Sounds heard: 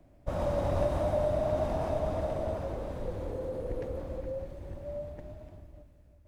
wind